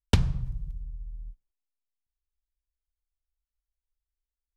Kick Of God Wet 023
drumset, kit, god, kick, set, pack, realistic, drum